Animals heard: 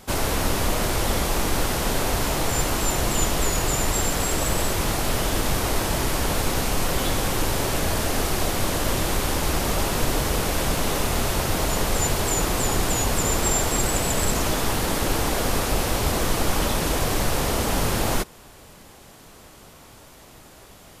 Golden-crowned Kinglet, Western Tanager